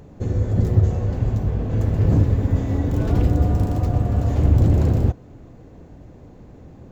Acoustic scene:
bus